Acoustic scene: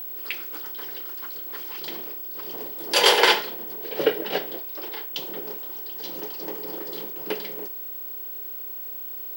kitchen